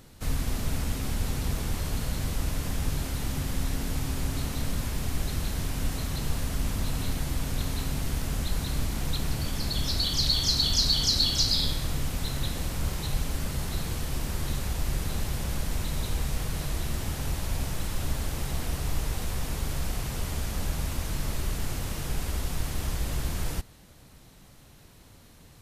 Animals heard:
Black-throated Green Warbler, Ovenbird, Red Crossbill